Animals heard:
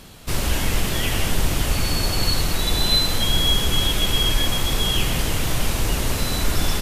Black-capped Chickadee, Black-throated Blue Warbler, Veery, White-throated Sparrow